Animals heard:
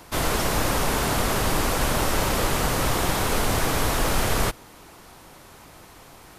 Dusky Flycatcher